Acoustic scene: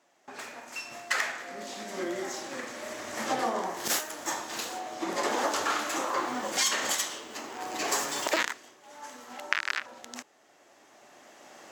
crowded indoor